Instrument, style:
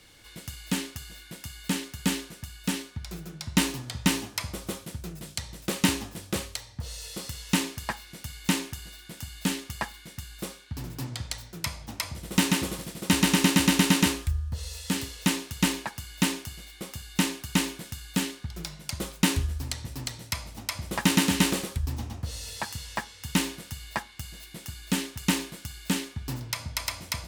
drum kit, afrocuban